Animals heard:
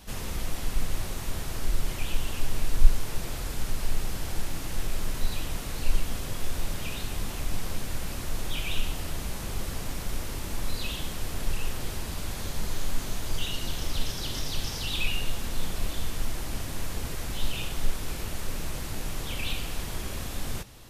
Black-and-white Warbler, Eastern Wood pewee, Ovenbird, Red-eyed Vireo